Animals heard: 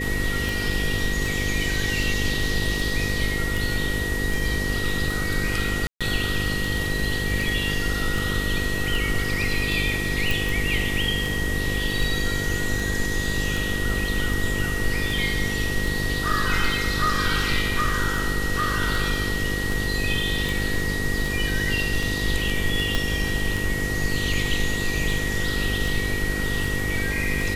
American Crow, Black-and-white Warbler, Blue Jay, Eastern Wood pewee, Ovenbird, Pine Warbler, Red-eyed Vireo, Rose-breasted Grosbeak, Wood Thrush